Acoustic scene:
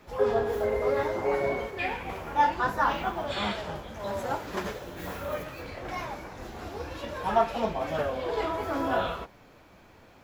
crowded indoor